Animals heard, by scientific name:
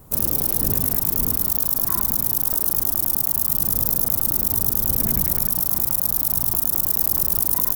Conocephalus fuscus